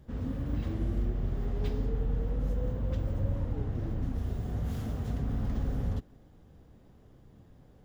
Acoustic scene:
bus